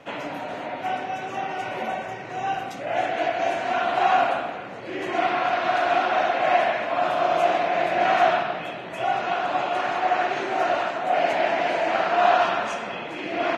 Athens-Street-Protest-Coronavirus-Lockdown-May-2020-20-39-51
Sounds of the crowd demonstrating against lockdown measures, in Kypselis, a municipality of Athens. May 2020, recorded with mobile phone.
protest, crowd, street, field-recording, city